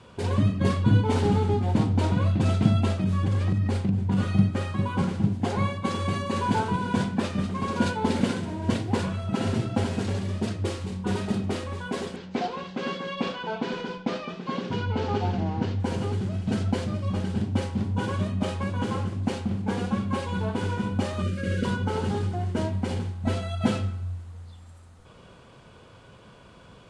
Folk Music Family Band playing on street in Hermosillo